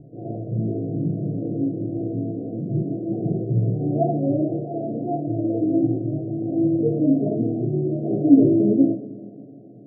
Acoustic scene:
crowded indoor